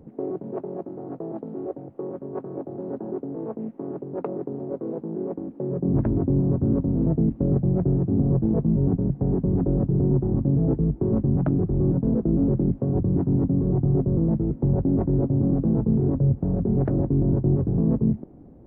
let the organ do the talking
loop, synth, organ, synthsizer, bassline, bass, groove, electronic, sylenth, ableton, techno, synthesizer